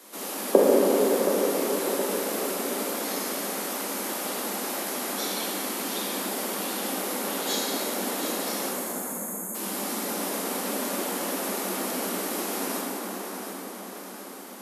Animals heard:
Eurasian Skylark, Hawaii Amakihi